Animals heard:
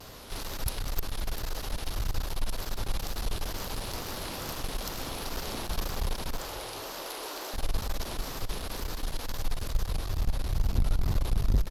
Erckel's Francolin